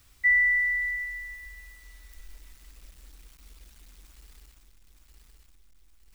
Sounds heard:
piano, keyboard (musical), musical instrument, music